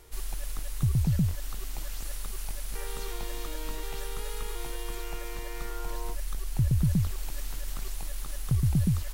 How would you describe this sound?
A simple tune which is different but catchy.
This was created from scratch by myself using psycle software and a big thanks to their team.
ambient, bass, beat, Bling-Thing, blippy, bounce, club, dance, drum, drum-bass, dub, dub-step, effect, electro, electronic, experimental, game, game-tune, gaming, glitch-hop, hypo, intro, loop, loopmusic, rave, synth, techno, trance, waawaa